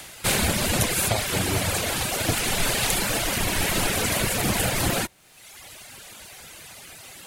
burza loud and clear
2:28 of pouring rain and storm with few far strikes.